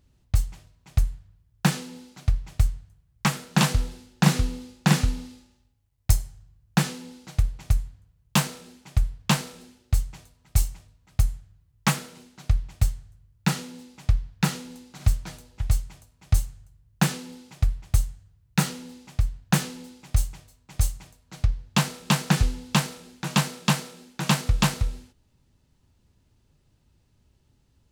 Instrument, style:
drum kit, hiphop